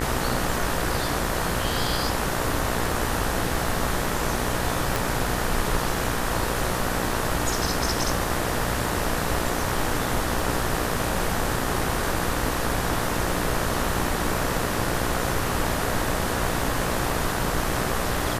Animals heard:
Mountain Chickadee, Warbling Vireo